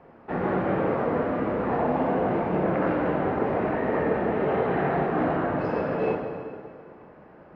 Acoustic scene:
crowded indoor